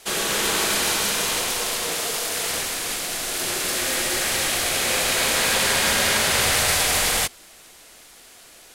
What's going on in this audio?
spooky leaves and wind
Creepy sound of leaves rustling in the wind. processed to be unnatural sounding
blowing, branches, breeze, forest, gale, gust, howl, leaf, leaves, nature, rustle, rustling, spooky, storm, tree, trees, wind, windy